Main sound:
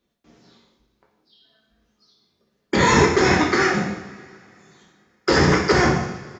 cough